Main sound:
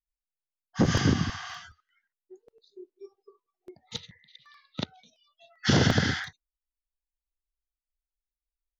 sigh